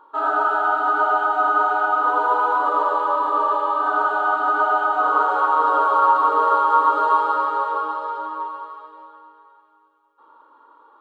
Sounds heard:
singing, musical instrument, human voice, music